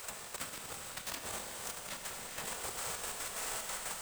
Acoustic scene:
kitchen